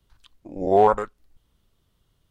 Frog Ribbit
A prototypical frog sound, created by modifying a human voice.